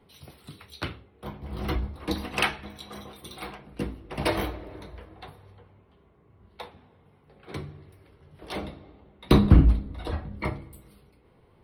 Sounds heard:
door open close, footsteps, keychain